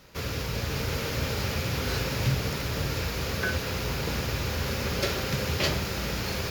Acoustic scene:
kitchen